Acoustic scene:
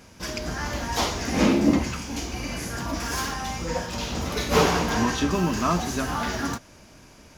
restaurant